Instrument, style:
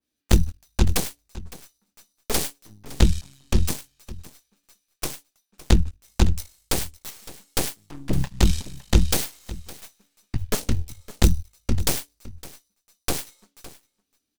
drum kit, rock